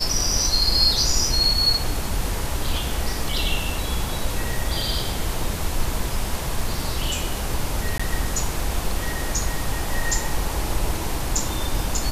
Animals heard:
Black-throated Green Warbler, Blue Jay, Hermit Thrush, Red-eyed Vireo